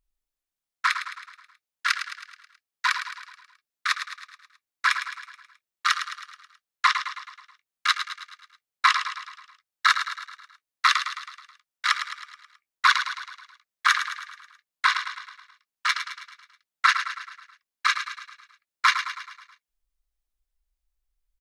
clock ticking - atmo
Some Fieldrecordings i did during my holidays in sweden
Its already edited. You only have to cut the samples on your own.
For professional Sounddesign/Foley just hit me up.
clockwork, narrow, ambience, ticking, quiet, ticks, time, tac, wall-clock, clock, field-recording, hour, little, tick-tock, tic